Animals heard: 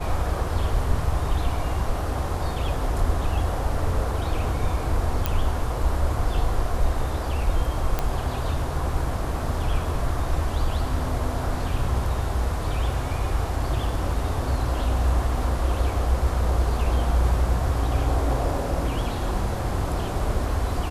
Red-eyed Vireo